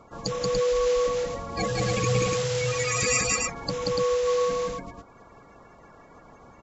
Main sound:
slide rail